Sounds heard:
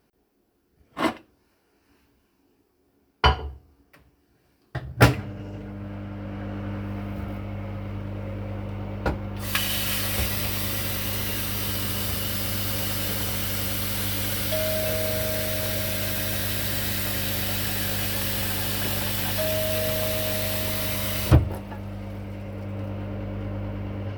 bell ringing, cutlery dishes, microwave, running water